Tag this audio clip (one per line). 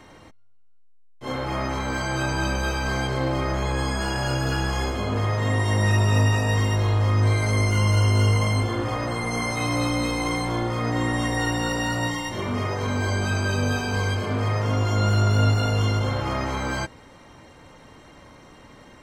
orchestra
orchestral
violin
contrabass
strings
loops
ensemble
double
loop
classic